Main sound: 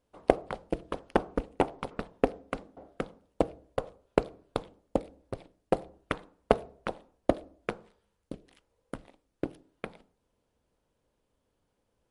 footsteps